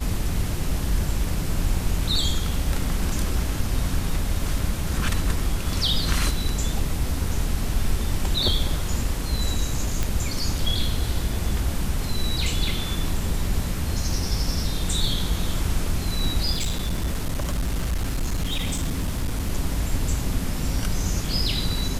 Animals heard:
Black-capped Chickadee, Black-throated Green Warbler, Blue-headed Vireo